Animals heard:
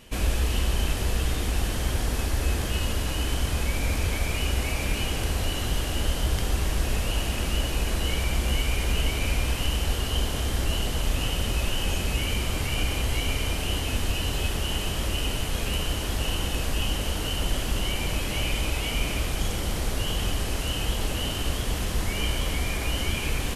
Tufted Titmouse